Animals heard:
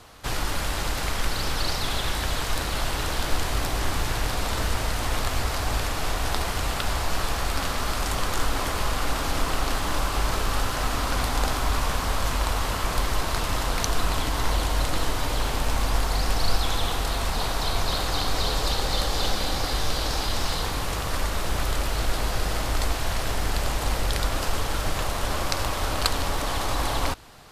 Mourning Warbler, Ovenbird